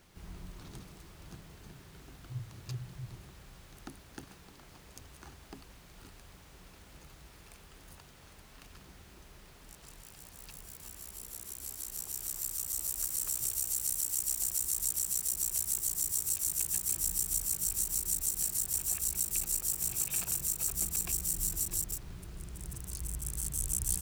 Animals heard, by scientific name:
Gomphocerippus rufus